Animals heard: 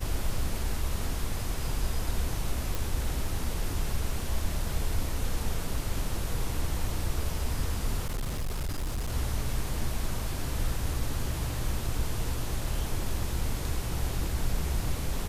Black-throated Green Warbler